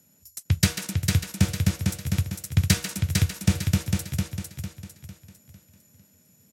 renu 01 116bpm
beat, loop, house, nujazz